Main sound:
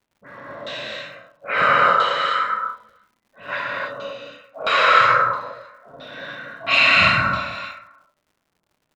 sigh